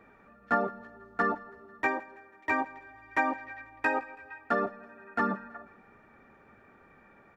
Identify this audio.
zulu 90 CG key chop
Reggae rasta Roots
rasta, Roots, Reggae